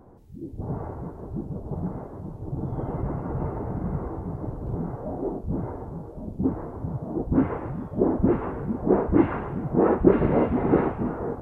thunderbird heartbeat
Trying to simulate the heartbeat sound and that damn bird decides it's his time to make noise. I am supposed to be fixing the grill with a piece of sheet metal but when I picked it up I heard the noise and could not resist. All I hear is more hiss. Must be the Samson USB microphone.
metal, clang